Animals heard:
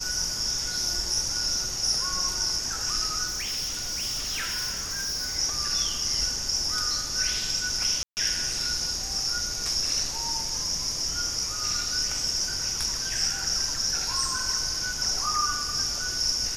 Ringed Antpipit, Screaming Piha, Thrush-like Wren, White-throated Toucan, unidentified bird